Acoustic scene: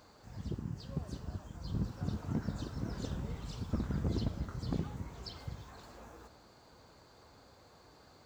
park